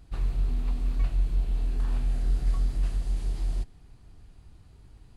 Inside the machine 1
A complex ambiance to illustrate the inside of a steampunk ship.
Factory, Mechanical, Steampunk